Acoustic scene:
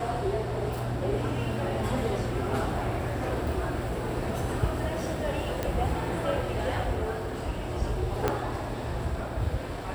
crowded indoor